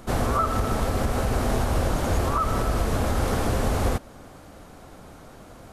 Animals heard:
Canada Goose